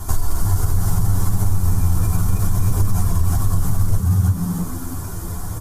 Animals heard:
Tufted Titmouse